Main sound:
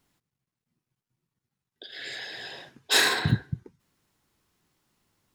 sigh